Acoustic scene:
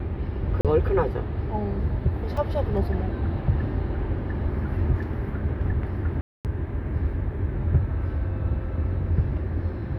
car